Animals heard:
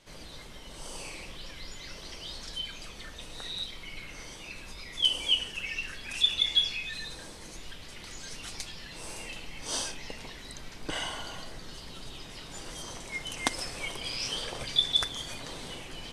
Apapane, Hawaii Amakihi, Iiwi